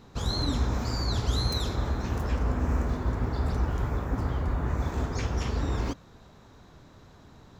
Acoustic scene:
park